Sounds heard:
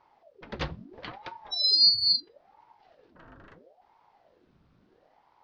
door, domestic sounds and home sounds